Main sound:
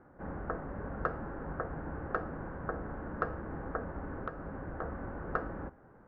valve